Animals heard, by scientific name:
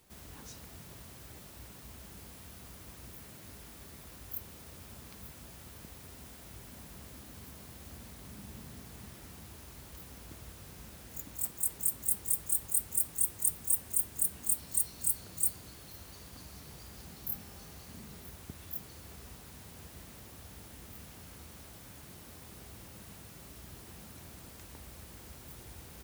Pholidoptera aptera